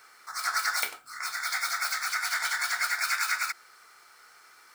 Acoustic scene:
restroom